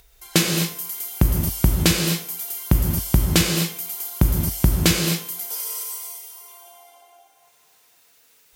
Odd-Time clip 140BPM
140, electronic-music, strings, BPM, odd-time-signature, snickerdoodle